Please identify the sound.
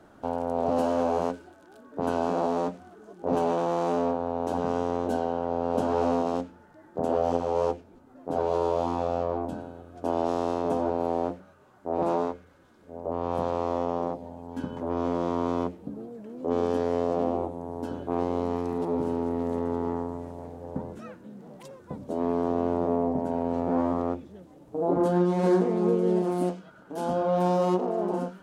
Dungchen Festival Horns - Bhutan
Field recording of large traditional Dungchen horns being sounded by Buddhist monks at a local festival (Tsechu), Bumthang region, Tung valley, Bhutan.
mini-disc
Asia, Bhutan, Bhutanese, Buddha, Buddhist, Bumthang, Dungchen, festival, Himalaya, horn, monastery, monk, red-hat, religion, Shangri-La, traditional, trumpet, tsechu, tung